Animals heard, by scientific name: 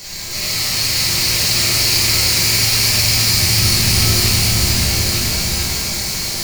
Cicada orni